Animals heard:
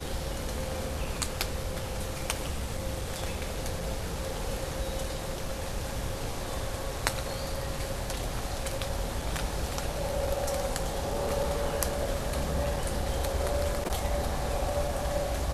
unidentified bird